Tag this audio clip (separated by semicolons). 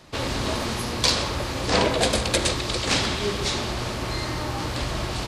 ambient; field-recording; library; stereo